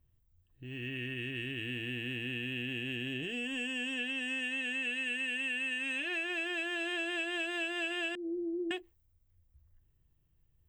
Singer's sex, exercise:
male, long tones